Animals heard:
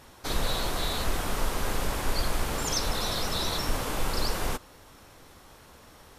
Dusky Flycatcher, Mountain Chickadee, Mountain Quail